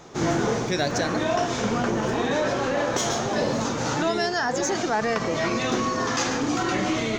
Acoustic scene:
restaurant